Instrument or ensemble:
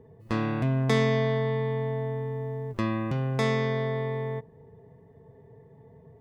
acoustic guitar